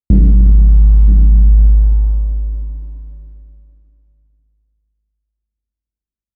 NATIVE DRUM DOUBLE STRIKE 01
This sample pack contains 9 short samples of a native north American hand drum of the kind used in a pow-wow gathering. There are four double strikes and five quadruple strikes. Source was captured with a Josephson C617 through NPNG preamp and Frontier Design Group converters into Pro Tools. Final edit in Cool Edit Pro.